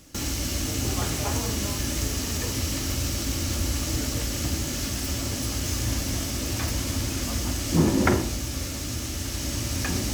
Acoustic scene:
crowded indoor